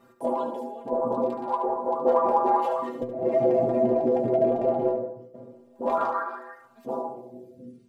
Wobbly thundersheet effect.
effects, loud, round, rumble, sheet, sound, thunder, wobbly